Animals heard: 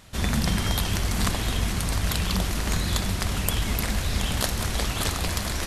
Black-capped Chickadee, Red-eyed Vireo